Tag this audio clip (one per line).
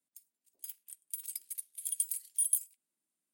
Design
Door
Foley
Jingle
Jingling
Key
Keys
Lock
Rattle
Real
Recording
Sound